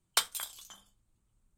Bottle Smash FF176
1 high pitch, quiet short bottle smash, hammer, liquid
Bottle-smash, bottle-breaking, high-pitch